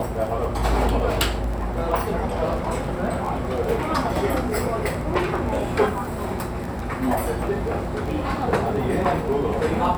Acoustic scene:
restaurant